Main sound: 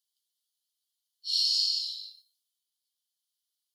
sigh